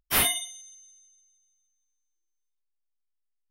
Sword pulled 4
Fourth take. Created with the Korg M1 VSTI. 2 oscilators, one playing a cabasa, the other playing a finger cymbal fading in quickly. A chord is played to get this sound. Got a bright texture. It resembles more a katana being pulled from it's holder. Modulated with ring modulation.
old, antique, aggresive, fast, mix, knight, metal